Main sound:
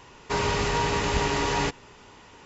fan